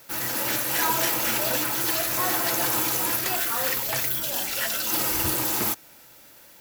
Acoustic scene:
kitchen